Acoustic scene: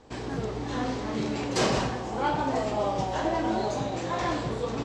cafe